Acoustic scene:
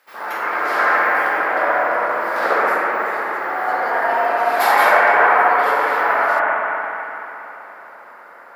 cafe